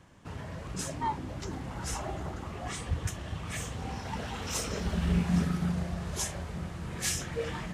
Registro de paisaje sonoro para el proyecto SIAS UAN en la ciudad de Palmira.
registro realizado como Toma No 06-ambiente 1 parque de los bomberos.
Registro realizado por Juan Carlos Floyd Llanos con un Iphone 6 entre las 11:30 am y 12:00m el dia 21 de noviembre de 2.019
06-ambiente, 1, No, Of, Paisaje, Palmira, Proyect, SIAS, Sonoro, Sounds, Soundscape, Toma